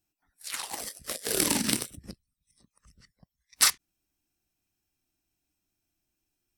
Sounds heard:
packing tape and duct tape, domestic sounds and home sounds